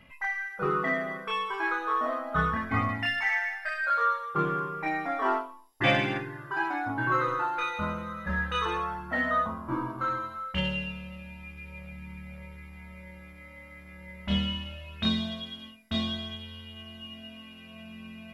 geplänkel mithauptteil1
a freehanded introplay on the yamaha an1-x. harmonies at the end.
played, freehand, syntheline, yamaha, an1-x